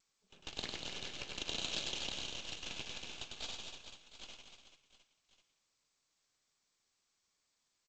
A short burst of falling blocks. Based upon a small pile of Jenga blocks falling on a hollow wooden floor.
block, falling, 252basics, bricks, pile, brick, collapsing, blocks